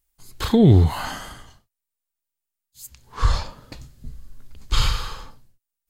voice of user AS060822